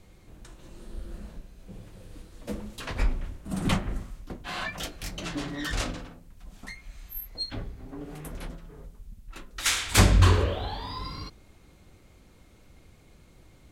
elevetar, lift, stop